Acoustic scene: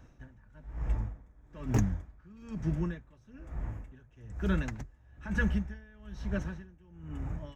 car